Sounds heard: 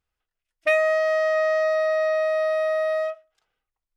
wind instrument and woodwind instrument, musical instrument, music